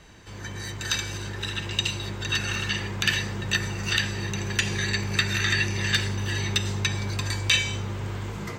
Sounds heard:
cutlery dishes, microwave